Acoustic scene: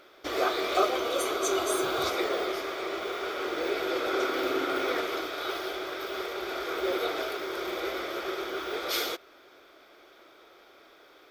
bus